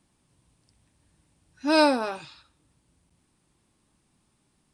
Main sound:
sigh